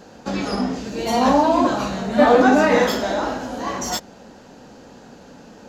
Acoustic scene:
crowded indoor